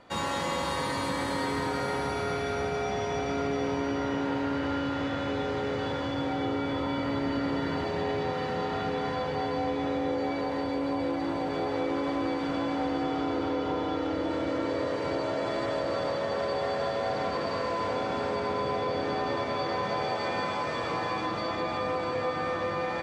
stump pad 2
A very noisy field recording of instruments on a crowded street fed through a granulizer.
sci-fi, atmosphere, horror, breathy, detuned, noise, evil, pad